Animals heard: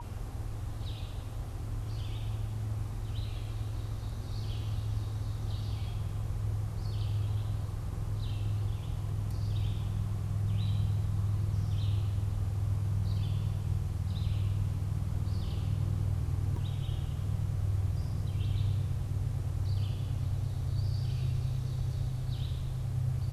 Red-eyed Vireo